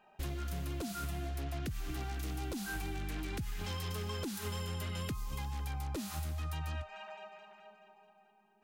Melodic Dubstep loop
A nice dubstep loop for putting in your musicproject.
bass, beat, dance, drum, dubstep, loop, melodic, techno